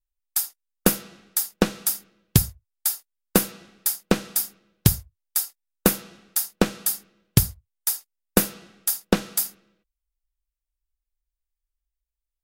A drum pattern in 5/4 time. Decided to make an entire pack up. Any more patterns I do after these will go into a separate drum patterns pack.
4, kit, drum, 5-4, 5, pattern, full